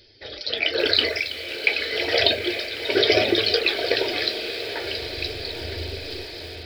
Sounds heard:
bathtub (filling or washing), domestic sounds and home sounds